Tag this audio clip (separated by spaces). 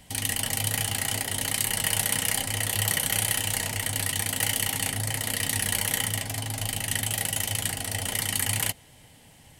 tac time clatter ticks tic-tac tick ticking tic Toaster tostapane ticchettio clock